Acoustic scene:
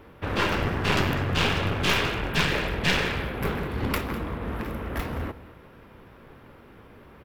residential area